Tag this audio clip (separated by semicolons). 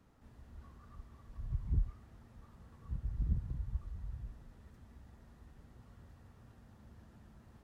jungle; marsh; pond; swamp; toads